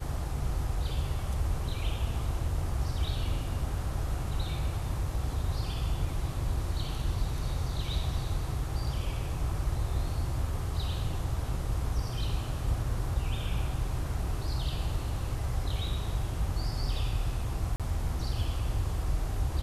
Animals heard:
Red-eyed Vireo